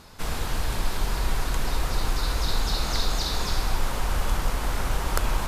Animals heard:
Ovenbird